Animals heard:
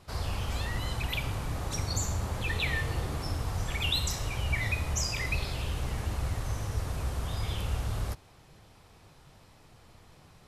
Gray Catbird